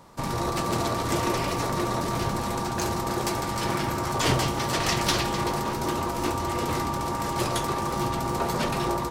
Garagedeur-Sluiten1
Sluiten van een Garagedeur. Closing a garage door